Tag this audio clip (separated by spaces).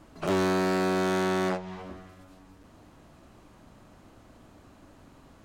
honk ferry boat ship truck foghorn train hooter horn